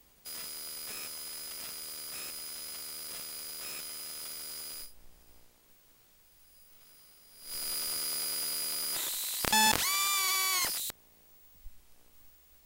Phone pick up device stuck to various parts of digital camera during various functions, mostly filming video turning off and on selecting media.
buzz, electromagnetic, click, digital, radiation, camera